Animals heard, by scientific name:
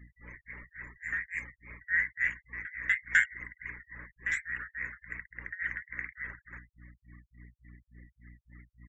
Boana bischoffi